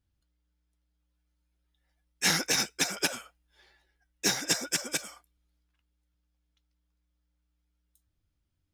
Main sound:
cough